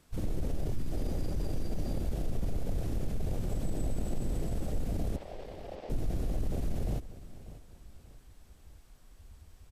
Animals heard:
Blackpoll Warbler, Yellow-rumped Warbler